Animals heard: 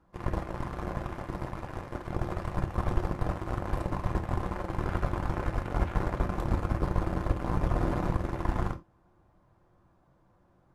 American Crow